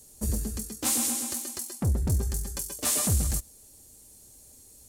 120 Metallic Beat 04
4 bar Glitch/IDM drum loop. 120 BPM.
120-BPM, Beat, Drums, Electronica, Glitch, IDM, Loop